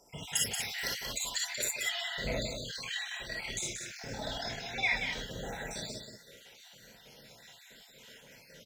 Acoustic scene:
park